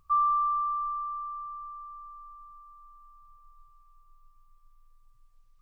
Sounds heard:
keyboard (musical), musical instrument, music